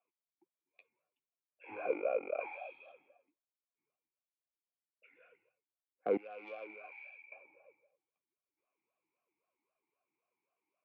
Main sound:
sigh